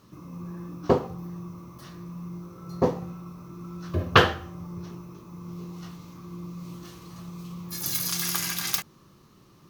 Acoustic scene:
kitchen